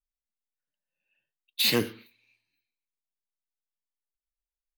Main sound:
sneeze